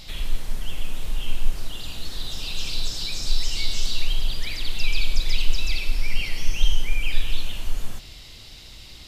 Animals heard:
Black-and-white Warbler, Black-throated Blue Warbler, Ovenbird, Red-eyed Vireo, Rose-breasted Grosbeak